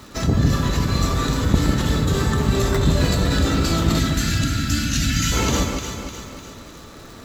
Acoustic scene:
street